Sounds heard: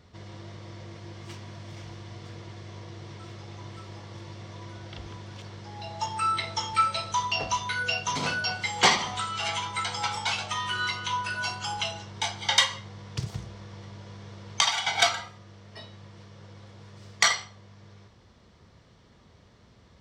cutlery dishes, footsteps, microwave, phone ringing, wardrobe drawer open close